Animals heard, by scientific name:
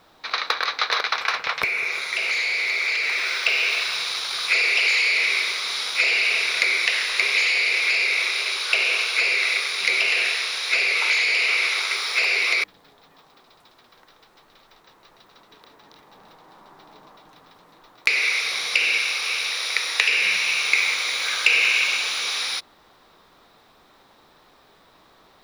Cyrtaspis scutata